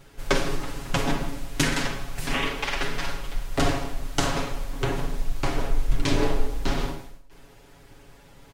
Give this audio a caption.
Go down an old woodn spiral staircase (slow)
Footsteps, spiral, staircase, Stairs